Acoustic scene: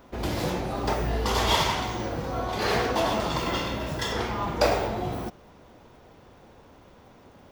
cafe